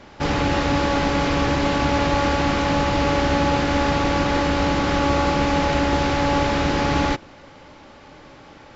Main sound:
fan